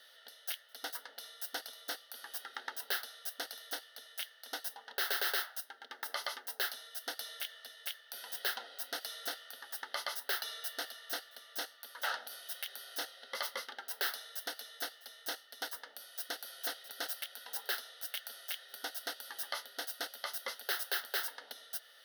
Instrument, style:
drum kit, latin